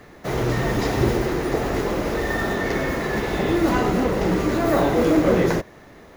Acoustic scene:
crowded indoor